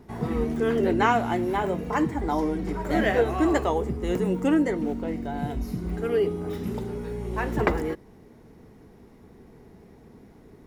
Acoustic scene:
crowded indoor